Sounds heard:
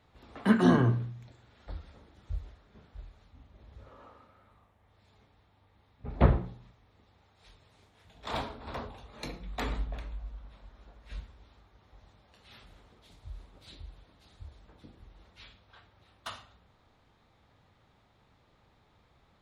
footsteps, light switch, wardrobe drawer open close, window open close